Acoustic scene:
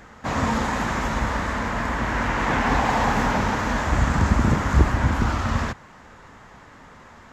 street